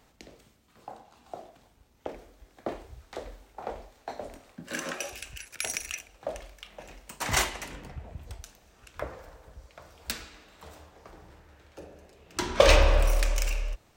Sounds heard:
door open close, footsteps, keychain